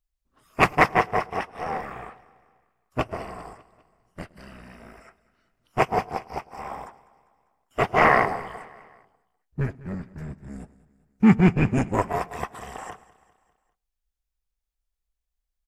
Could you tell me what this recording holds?
Someone asked for evil laughs, so I made with the evil. Um, ta da?